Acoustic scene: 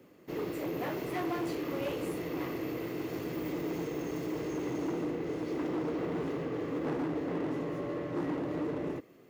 subway